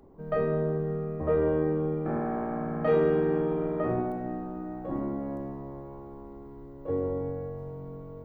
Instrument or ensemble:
solo piano